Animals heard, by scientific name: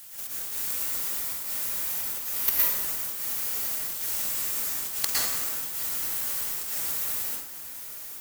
Poecilimon affinis